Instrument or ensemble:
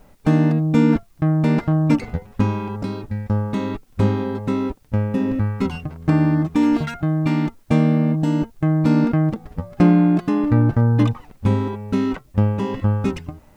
acoustic guitar